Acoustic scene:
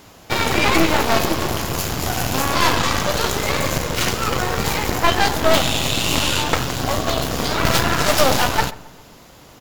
park